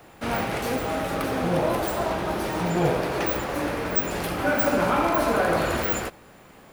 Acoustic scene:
subway station